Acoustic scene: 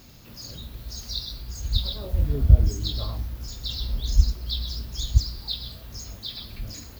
park